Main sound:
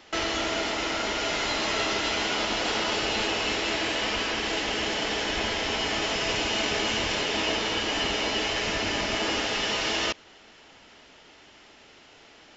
fan